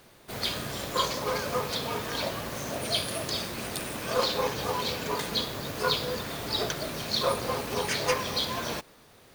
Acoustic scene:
park